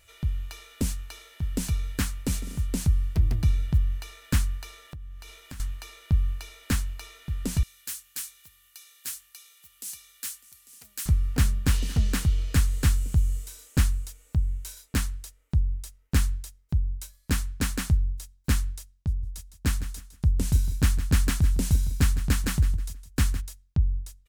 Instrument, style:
drum kit, rock